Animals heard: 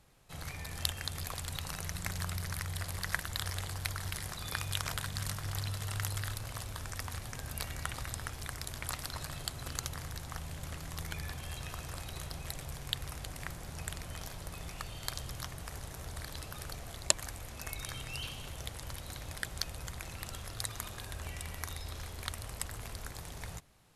Blue Jay, Great Crested Flycatcher, Wood Thrush